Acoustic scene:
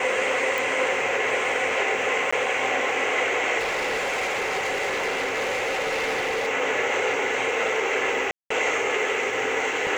subway